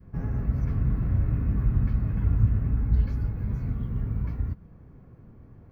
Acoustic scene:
car